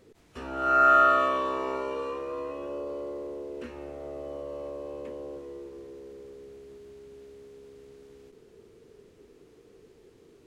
Tanpura tune detune 02
Snippets from recordings of me playing the tanpura.
Tuned to E flat, the notes from top to bottom are B flat, E flat, C, low E flat.
In traditional Indian tuning the root note in the scale is referred to as Sa and is E flat in this scale The fifth note (B flat in this scale) is referred to as Pa and the sixth note (C) is Dha
I noticed that my first pack of tanpura samples has a bit of fuzzy white noise so in this pack I have equalized - I reduced all the very high frequencies which got rid of most of the white noise without affecting the low frequency sounds of the tanpura itself.
Please note this is the tanpura part of an instrument called the Swar Sangam which combines the Swarmandal (Indian Harp) and the Tanpura, it is not a traditional tanpura and does sound slightly different.
bass, ethnic, indian, swar-sangam, tanbura, tanpura, tanpuri